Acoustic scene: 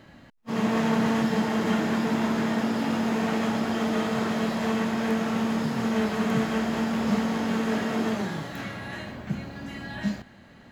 cafe